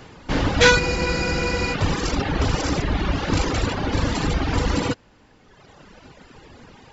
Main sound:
slide rail